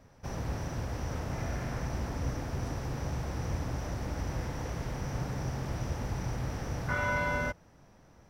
9 8 08 - Student Building Chimes 6pm
The clock on the Student Building at IU strikes 6pm from a distance. And, of course, the A/C's sing backup. Recorded with my Sony MZ-N707 MD and Sony ECM-MS907 Mic.
clock, bells